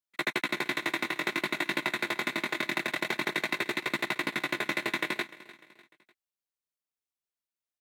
16 ca dnb layers
These are 175 bpm synth layers maybe background music they will fit nice in a drum and bass track or as leads etc